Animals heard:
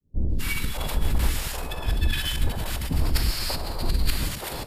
Blue Jay, Hermit Thrush, Pine Warbler